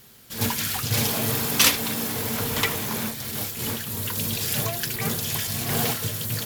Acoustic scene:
kitchen